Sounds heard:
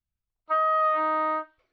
wind instrument and woodwind instrument, musical instrument, music